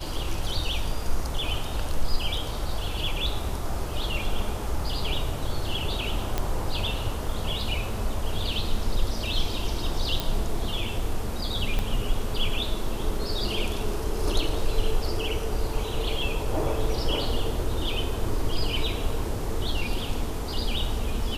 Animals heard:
Ovenbird, Red-eyed Vireo